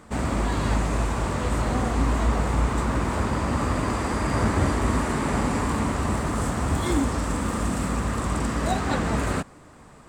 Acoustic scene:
street